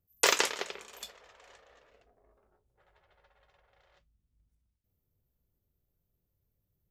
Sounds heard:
coin (dropping), domestic sounds and home sounds